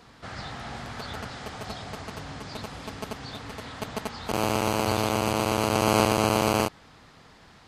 The cell phone radio interference blended with afternoon ambiance by the Garden State Parkway recorded with DS-40 and edited with Wavosaur.